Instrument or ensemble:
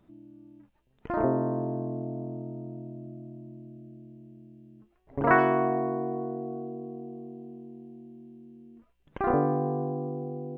electric guitar